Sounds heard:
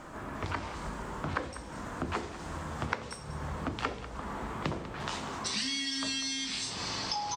footsteps, phone ringing